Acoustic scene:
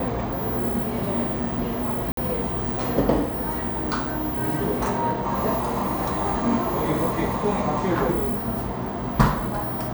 cafe